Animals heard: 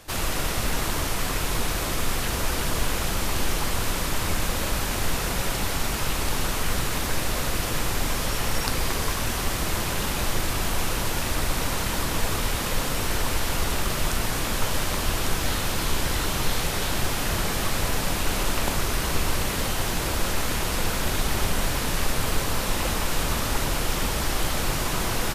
Black-throated Green Warbler, Ovenbird